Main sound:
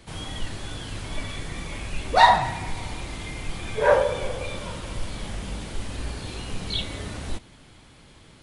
dog bark